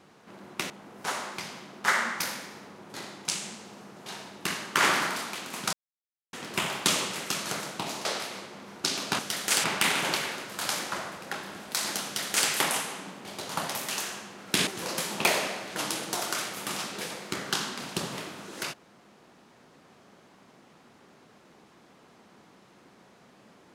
Slapping, ShangART, BMspace, Art Taopu, Shanghai, China
Monganshan, Shanghai, improvisation, percussion, clap, Chinese, hand, smack, whack, ShangART, impact, hit, finger, jive, China, sound, slap, performance, Taopu, BMspace, slapping, hands, clapping, field-recording, workshop, Art, percussive